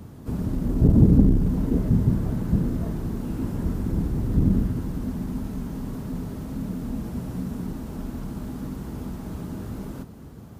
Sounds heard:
thunder, thunderstorm